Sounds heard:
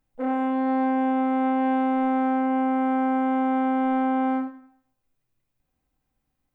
brass instrument, musical instrument, music